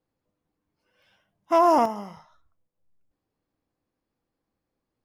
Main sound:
sigh